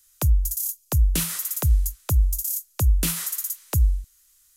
Trap loop 1
I made this traploop for my remix of Truckers Hitch by Ylvis, and i loved it so much i wanted to share it with you :) I used the included samples from FL Studio 11 where i also put togheter the loop and mixing preference.
128bpm, loop, music, rnb, Trap, trap-loop